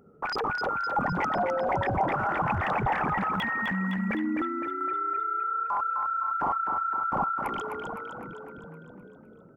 Starting with a broken beep, followed by some sounds that remind me of Spectrum games cassettes and ending with some 'echo' kind of sounds as I lowered the feedback volume..
Created with a feedback loop in Ableton Live.
The pack description contains the explanation of how the sounds where created.
feedback, bleep, fake-spectrum, beep, pitch-tracking, Frequency-shifter, broken, circuit-bent